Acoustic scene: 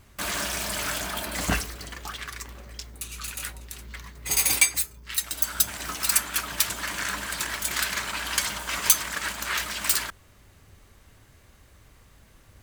kitchen